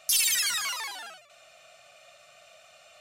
sfx-downward-5
Made with a KORG minilogue